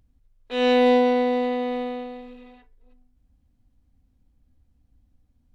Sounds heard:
bowed string instrument, musical instrument, music